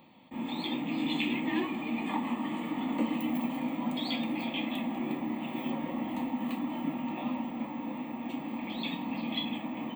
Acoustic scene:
park